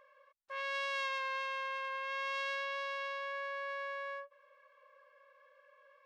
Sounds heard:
trumpet, brass instrument, musical instrument, music